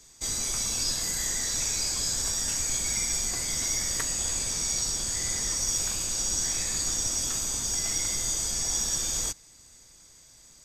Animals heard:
Black-billed Thrush, Hauxwell's Thrush